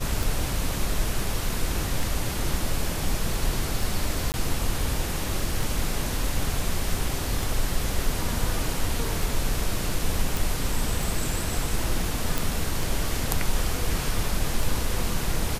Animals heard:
Golden-crowned Kinglet